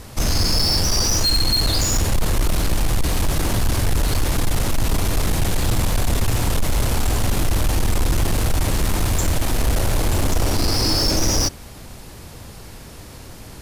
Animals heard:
Black-throated Green Warbler